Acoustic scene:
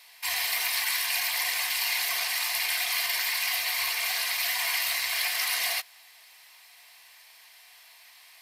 restroom